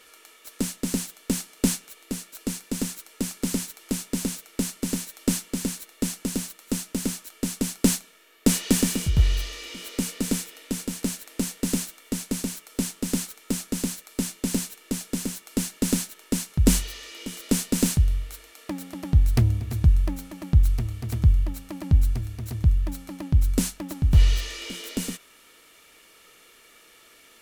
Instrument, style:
drum kit, jazz